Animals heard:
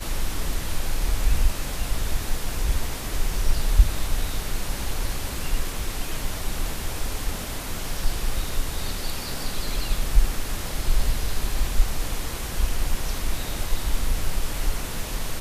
American Robin, Mountain Chickadee, Yellow-rumped Warbler